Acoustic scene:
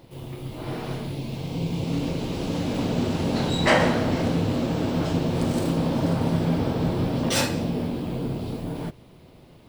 elevator